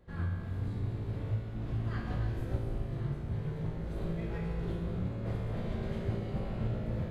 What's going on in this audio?
London Underground: Bakerloo line (overground) ambience
Sound of the Bakerloo line on the London Underground 'Tube' system. Recorded with binaural microphones on the train.
announcement, arrival, binaural, departing, departure, england, field-recording, headphones, london, london-underground, metro, platform, rail, railway, railway-station, station, subway, train, trains, train-station, transport, tube, underground